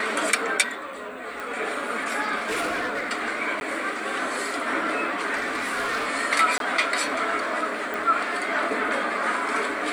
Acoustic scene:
restaurant